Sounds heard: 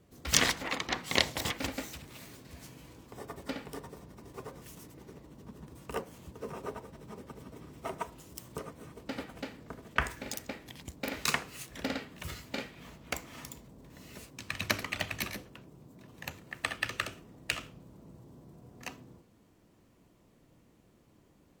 keyboard typing